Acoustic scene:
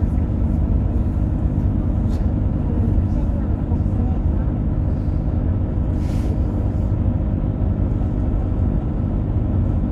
bus